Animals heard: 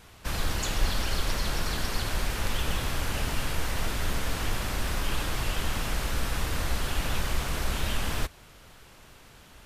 Ovenbird, Red-eyed Vireo